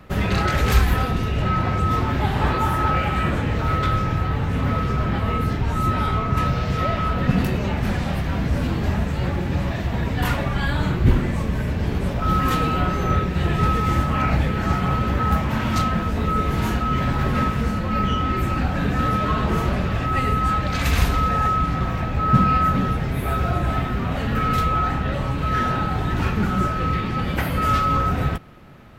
Coffee Shop Chatter
Busy college campus coffee shop, includes drinks being called out, nondescript conversations, construction noises.
Recorded on a Samsung Galaxy S8.
chatting, noise, field-recording, voices, crowd, people, shop, chat, cafe, talking, chatter, coffee, restaurant, ambiance, construction, conversation